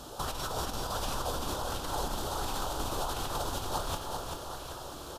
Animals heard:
Black-throated Green Warbler, Cedar Waxwing